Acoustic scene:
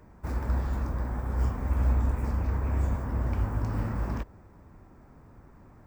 residential area